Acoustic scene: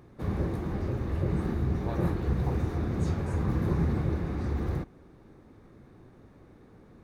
subway